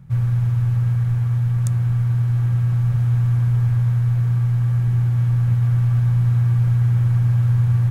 short audio file of a ambience inside a large warehouse taken in the early hours of the morning